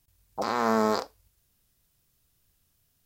small-realpoot111
An abrupt, forceful poot (fart) that sounds a bit like a trumpet blow. Processed with Audacity for more consistent tone and volume.